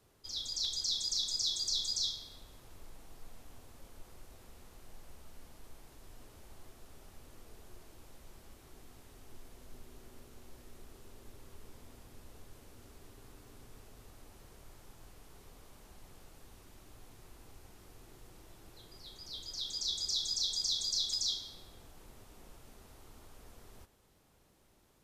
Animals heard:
Ovenbird